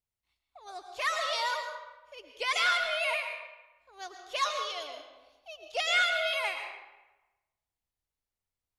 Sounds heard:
yell, shout, human voice